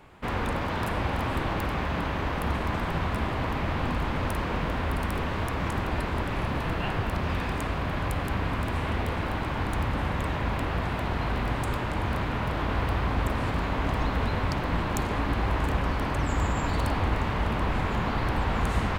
Noise of Novosibirsk street.
Recorded: 2013-11-19
XY-stereo.
Recorder: Tascam DR-40
ambiance, ambience, atmosphere, city, cityscape, field-recording, Novosibirsk, Russia, soundscape, suburb, suburban, town, urban